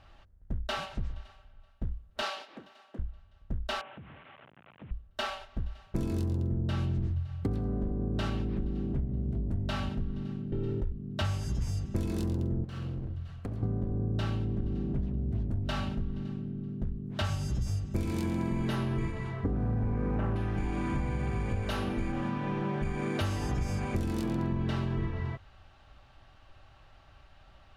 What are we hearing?
City Life Ambient
A trip hop type of urban sounding song with beat.